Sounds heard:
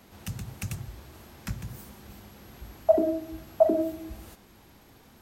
keyboard typing, phone ringing